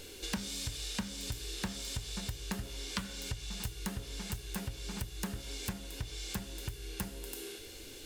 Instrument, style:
drum kit, rock